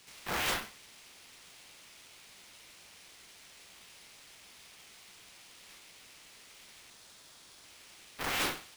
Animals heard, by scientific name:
Poecilimon affinis